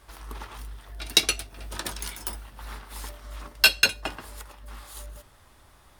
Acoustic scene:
kitchen